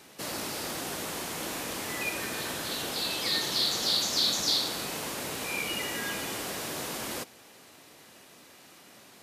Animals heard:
Ovenbird, Wood Thrush